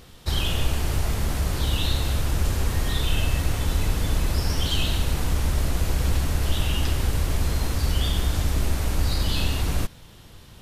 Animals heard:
Hermit Thrush, Red-eyed Vireo